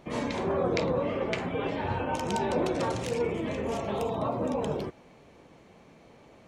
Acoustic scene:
cafe